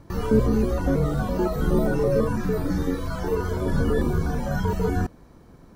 Computer Lab FireBirdVST
A loop based on melodies generated by the freeware Firebird VST, interpreted as the computers communicating in an alien laboratory.
cyber, vst